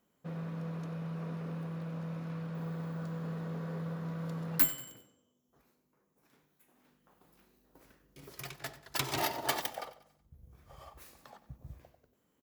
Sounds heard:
cutlery dishes, footsteps, microwave